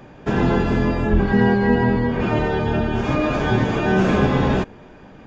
Horror theme
I was messing around with audacity and paul-stretch. And geezzzz. This is like Satan's choir and instruments-from-the-underworld had a baby.